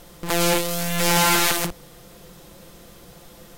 glitch saw
some nice sounds created with raw data importing in audacity
glitch, audacity, strange, electronic, weird, experimental, raw-data, freaky, noise